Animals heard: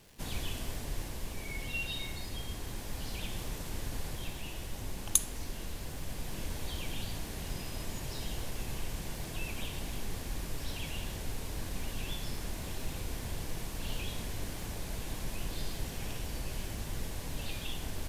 Black-throated Green Warbler, Hermit Thrush, Red-eyed Vireo